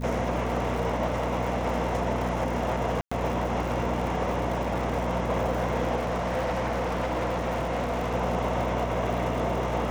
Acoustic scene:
subway